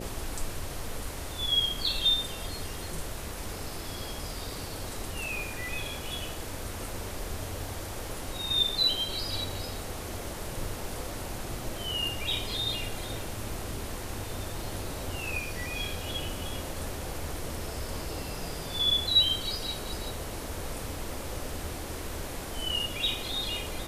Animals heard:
Hermit Thrush, Orange-crowned Warbler